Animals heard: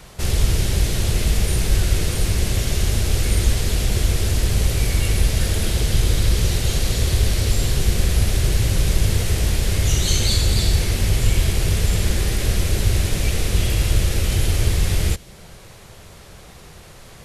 American Robin, Wood Thrush